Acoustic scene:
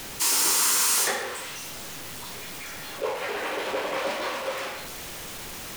restroom